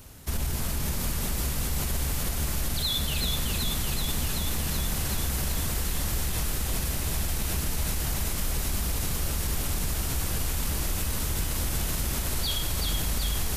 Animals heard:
Blue-headed Vireo, Red-breasted Nuthatch